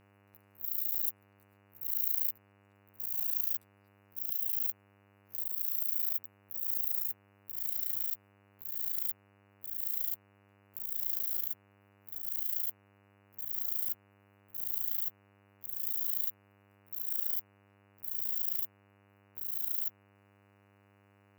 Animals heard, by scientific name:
Eugaster guyoni